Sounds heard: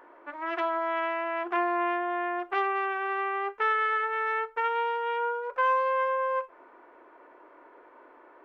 trumpet, brass instrument, musical instrument, music